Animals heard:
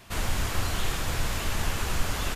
Red-eyed Vireo